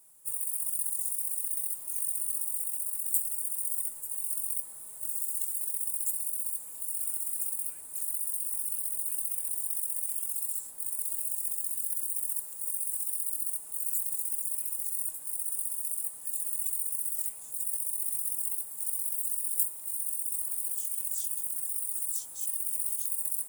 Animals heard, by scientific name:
Tettigonia viridissima